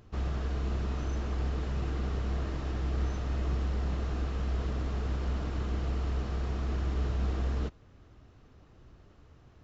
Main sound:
fan